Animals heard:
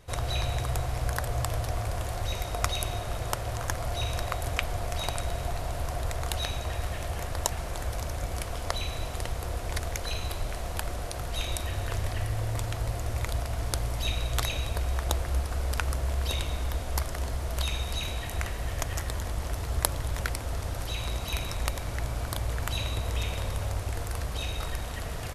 American Robin